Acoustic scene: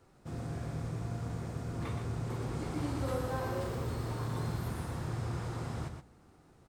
subway